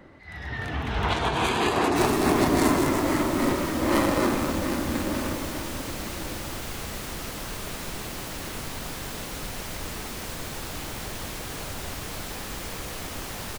Celebrations took place in İzmit yesterday (on 25 June) on the 101st anniversary of its liberation during our war of independence against occupying forces. I recorded this fighter jet during its flight with TW Recorder on my iPhone SE 2nd Generation and then extracted some sections where not much except the plane itself was heard.